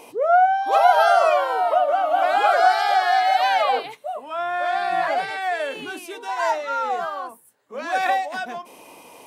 Interior vocal (French) ambiences: crowd cheering at a sporting event
crowd, vocal-ambiences, sports, interior, localization-assets